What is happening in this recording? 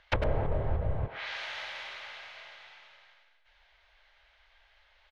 STM1 Uprising 5
Over processed bass hit. Five distinctive hits. Delay. Fades with soft metal sound.
bass, metallic, delay